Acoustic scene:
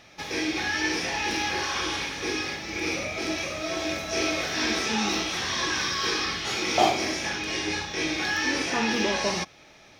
restaurant